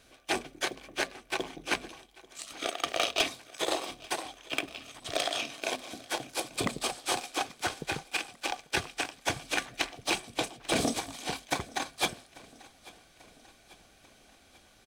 Crunching noises
The noise of someone stepping on something crunchy
crunching, crushing, smushing, squashing, squishing, stepping, stomping